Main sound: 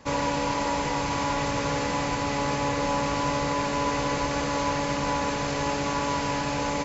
fan